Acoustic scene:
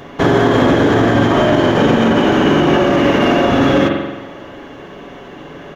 subway